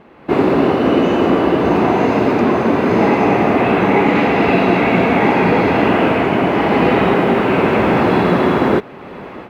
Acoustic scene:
subway station